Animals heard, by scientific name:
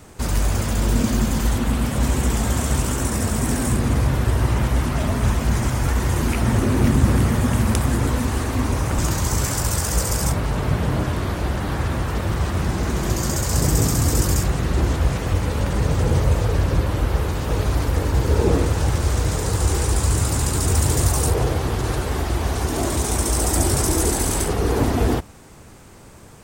Chorthippus biguttulus